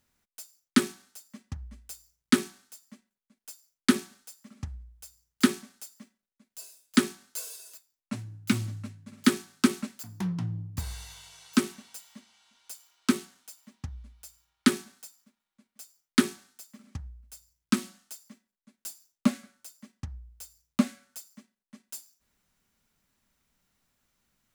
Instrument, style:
drum kit, country